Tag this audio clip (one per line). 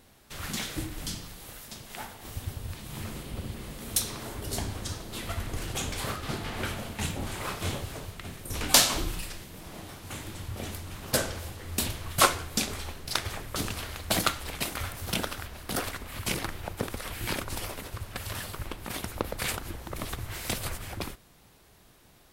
elevator
door
field-recording
closes
opens
interior